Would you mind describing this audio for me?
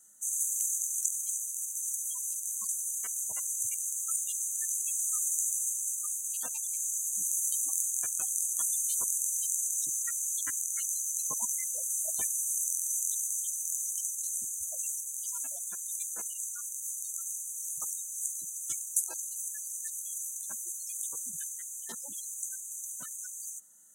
stereo recording of rain, in a paris street during an afternoon storm. rain, some vehicles passing on wet road, light thunder in background
rain, weather, street